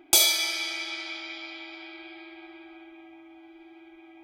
CC17-ZAMThn-Bl~v02
A 1-shot sample taken of a 17-inch diameter Zildjian Medium Thin Crash cymbal, recorded with an MXL 603 close-mic and two Peavey electret condenser microphones in an XY pair. The cymbal has a hairline crack beneath the bell region, which mostly only affects the sound when the edge is crashed at high velocities. The files are all 200,000 samples in length, and crossfade-looped with the loop range [150,000...199,999]. Just enable looping, set the sample player's sustain parameter to 0% and use the decay and/or release parameter to fade the cymbal out to taste.
Notes for samples in this pack:
Playing style:
Bl = Bell Strike
Bw = Bow Strike
Ed = Edge Strike